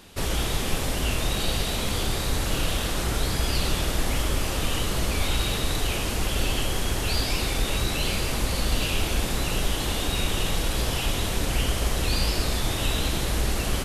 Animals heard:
Eastern Wood-Pewee, Red-eyed Vireo, unidentified bird